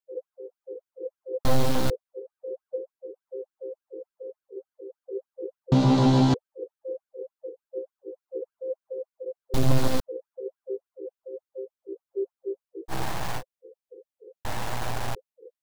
A synth sound with lots of distortion and wha.